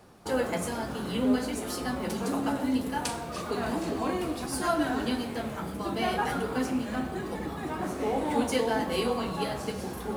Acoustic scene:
cafe